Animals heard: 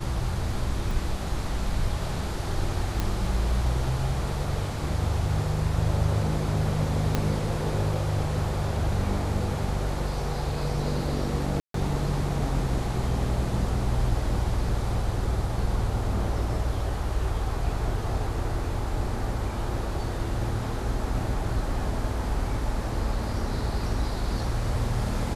Common Yellowthroat, unidentified bird